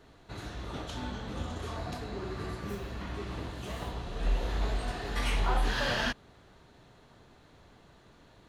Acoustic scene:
cafe